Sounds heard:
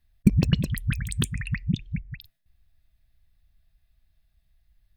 fill (with liquid), water, liquid